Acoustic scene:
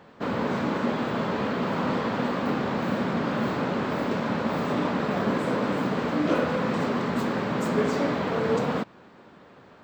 subway station